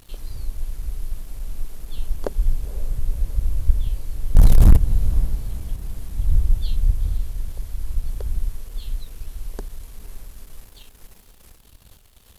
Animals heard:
Hawaii Amakihi